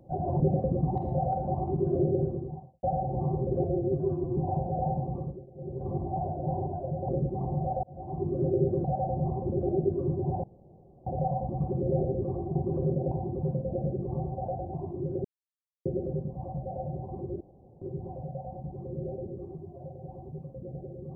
Sound created for the Earth+Wind+Fire+Water contest.
Starting from NASA ozone monitoring data feeding a custom "Bidule" instrument.
The sound wanted is an abstraction of the earth, it can be seen as the resonance in the universe of the earth crying and screaming.
It was finalized in pro-tools using flanger, envelope filter, compressor and others effects.
Earth = cry of the ozone hole.
bidule, competition, contest, earth, nasa, space, synthetic